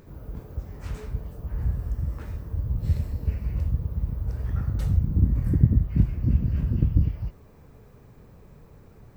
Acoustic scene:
residential area